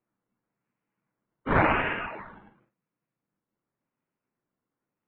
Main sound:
sigh